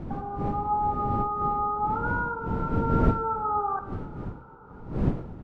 mystical singing 1
scifi, mystical, siren, singing, processed, fantasy